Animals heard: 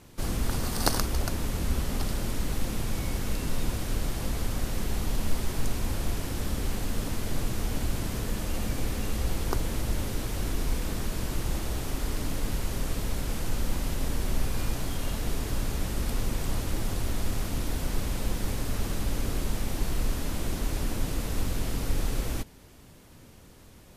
Hermit Thrush